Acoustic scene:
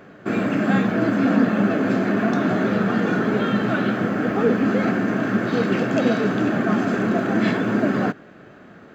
residential area